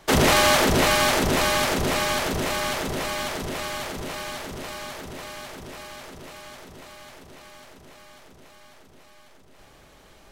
dub siren 6 1
A strong siren effect.
synthesized, fx, rasta, alarm, space, effect, siren, dub, scifi, reverb, synthedit, reggae